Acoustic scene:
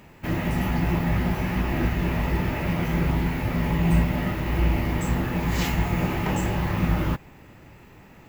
restroom